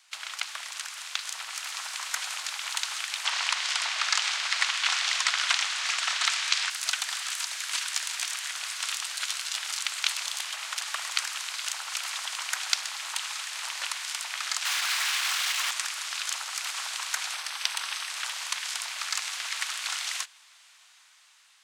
ELEMENTS FIRE 01 Burning-Room
Sound created for the Earth+Wind+Fire+Water contest
Stereo recording of a room where it goes all to fire
burn papers, old chairs of wood, plastic toys ..
Recorded using an Sennheizer microphone on a Minidisc
then panned processed equalized and in Acid Pro
fx, soundeffect, fire